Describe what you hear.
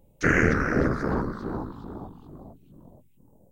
Game Over 03, Lost Consciousness
voice, game, survival, died